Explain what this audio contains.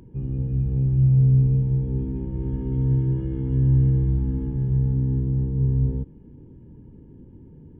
Pad 008 - La Doceur - C3
This sample is part of the “Pad 008 – La Doceur” sample pack. Nice pad, quite soft. The pack consists of a set of samples which form a multisample to load into your favorite sampler. The key of the sample is in the name of the sample. These Pad multisamples are long samples that can be used without using any looping. They are in fact playable melodic drones. They were created using several audio processing techniques on diverse synth sounds: pitch shifting & bending, delays, reverbs and especially convolution.